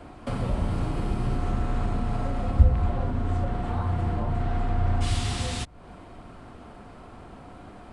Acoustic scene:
subway